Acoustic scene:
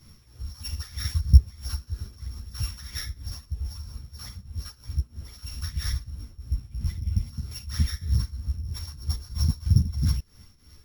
park